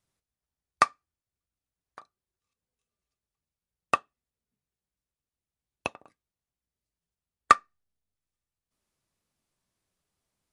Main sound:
hammer